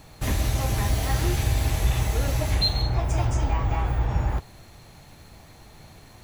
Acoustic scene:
bus